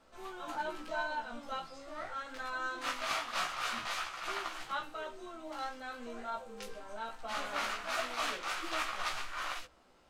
A local woman sings as part of a game in the tiny fishing village of Saleman on the insanely beautiful north coast of Pulau Seram, Maluku (Moluccas), Spice Islands, Indonesia. The game was described as being similar to "bingo".